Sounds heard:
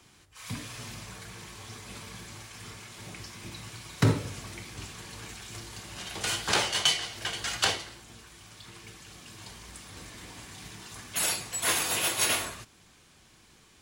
cutlery dishes, running water, wardrobe drawer open close